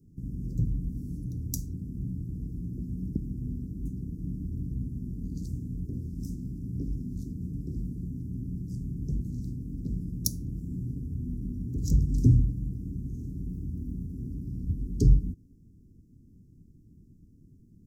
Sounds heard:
door open close, footsteps, light switch